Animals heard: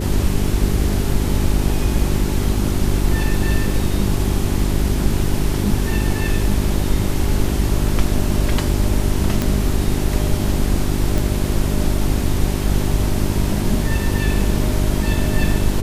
Blue Jay